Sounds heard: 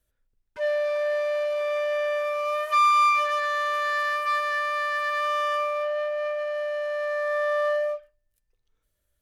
wind instrument and woodwind instrument, musical instrument, music